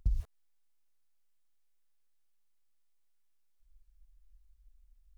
Dirty Tony's Kick Drum Mx 075
This is the Dirty Tony's Kick Drum. He recorded it at Johnny's studio, the only studio with a hole in the wall!
It has been recorded with four mics, and this is the mix of all!
realistic, raw, punk, tonys, drum, dirty, kit, kick, pack, tony